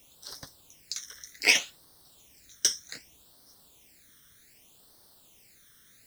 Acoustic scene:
kitchen